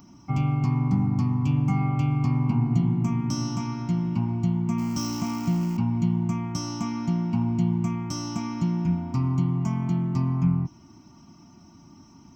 Guitar notes
I made this in Garageband for Ipad. Simple notes.